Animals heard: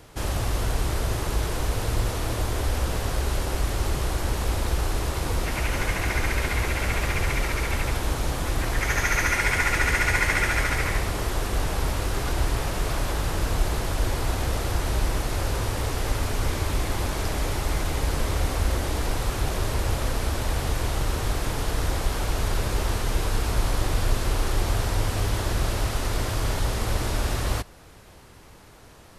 Red-bellied Woodpecker